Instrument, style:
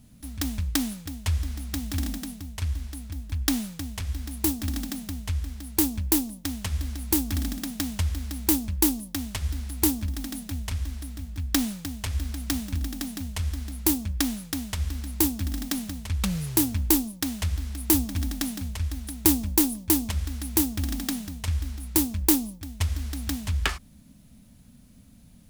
drum kit, latin